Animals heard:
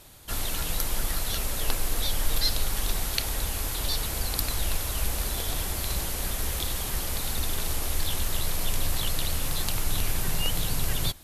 Eurasian Skylark, Hawaii Amakihi